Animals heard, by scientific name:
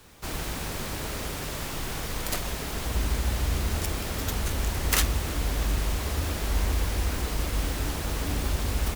Omocestus raymondi